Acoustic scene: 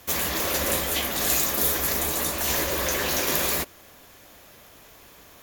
restroom